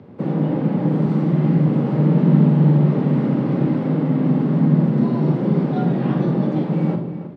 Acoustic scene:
bus